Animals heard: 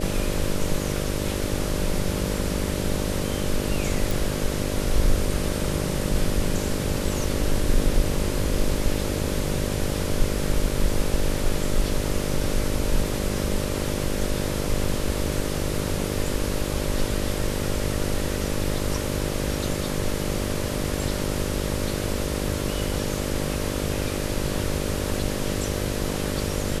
Long-tailed Manakin